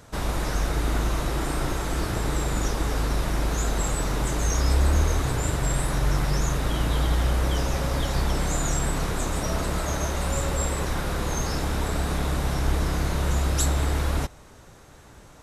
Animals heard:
Steely-vented Hummingbird